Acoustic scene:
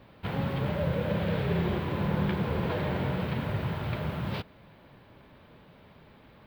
residential area